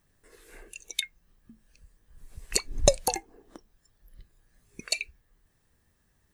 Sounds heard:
liquid